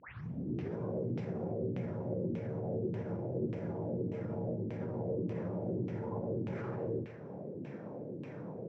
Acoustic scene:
car